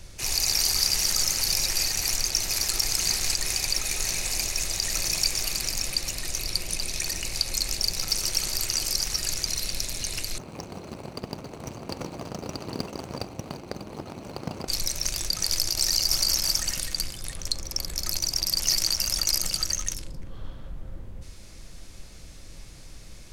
Rain stick 1
Rain stick sound
rain, rainstick, shaker, stick